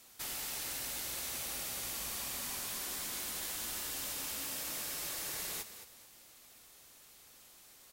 Channel Noise
Noise from TV